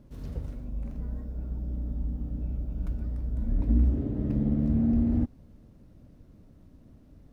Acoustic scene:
car